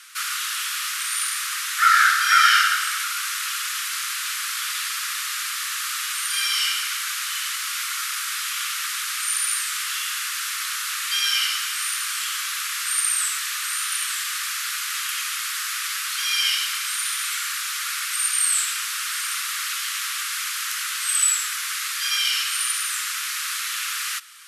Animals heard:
American Crow, American Robin, Blue Jay, unidentified bird